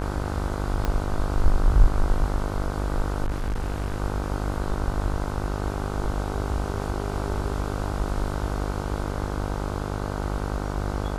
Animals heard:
Song Sparrow